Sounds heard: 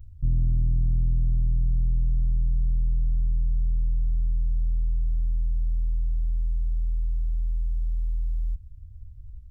piano, keyboard (musical), musical instrument, music